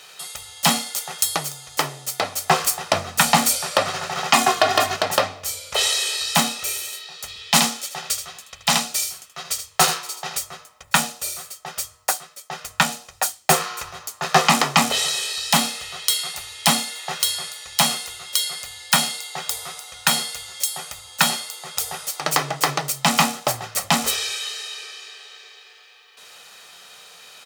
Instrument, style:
drum kit, rock